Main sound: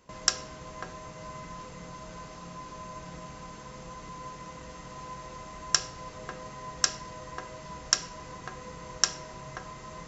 valve